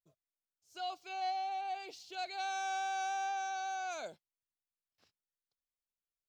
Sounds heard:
yell, shout, human voice